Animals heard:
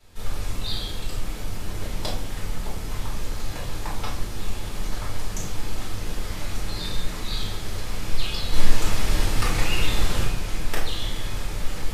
Blue-headed Vireo